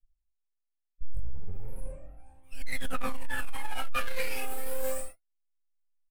Time-Machine Up:Long
Weird Sound Thing
Edited, Free, Mastered